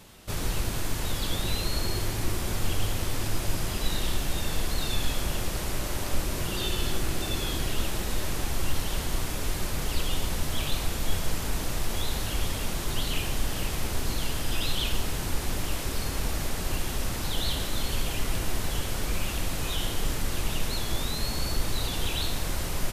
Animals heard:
Black-throated Green Warbler, Blue Jay, Blue-headed Vireo, Eastern Wood pewee, Red-eyed Vireo, Scarlet Tanager